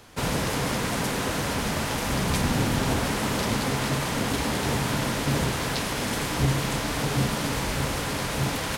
rain thunder rumbling
rain, rumbling, thunder